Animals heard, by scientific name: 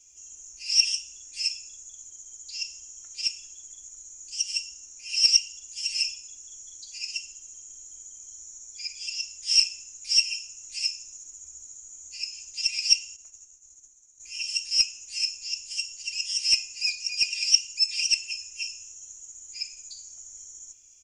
Dendropsophus minutus, Dendropsophus nanus